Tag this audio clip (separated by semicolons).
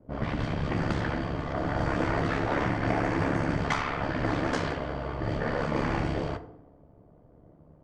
industrial; design; sound